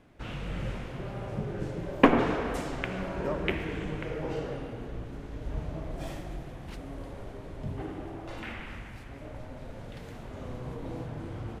Lyon Ambience Salle de billard
Stereo recording (sorry, compressed recording). Billiards place in Lyon (France).
pool, ambience, snooker, crowd